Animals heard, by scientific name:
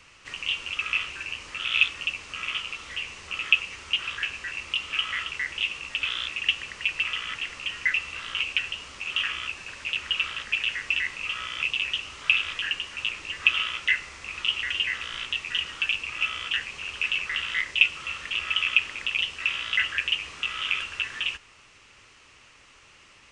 Boana bischoffi, Scinax perereca, Sphaenorhynchus surdus